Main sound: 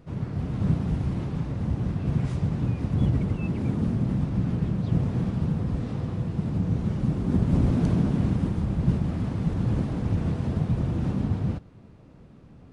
crying